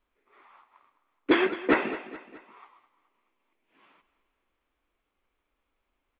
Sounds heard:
cough, respiratory sounds